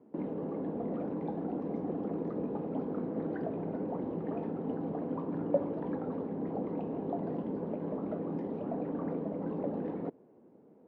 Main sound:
pump